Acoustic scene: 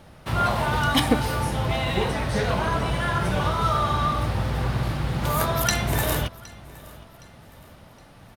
restaurant